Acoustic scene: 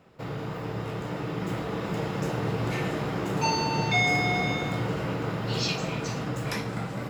elevator